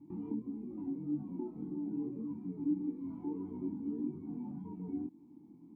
Computer Lab FireBirdVST
A loop based on melodies generated by the freeware Firebird VST, interpreted as the computers communicating in an alien laboratory.
cyber, vst